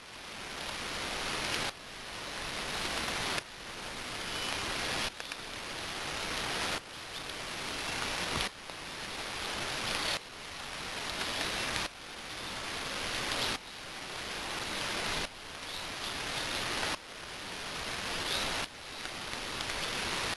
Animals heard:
Iiwi